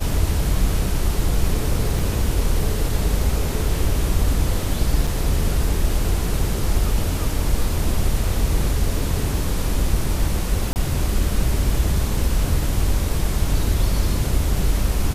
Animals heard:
Magnolia Warbler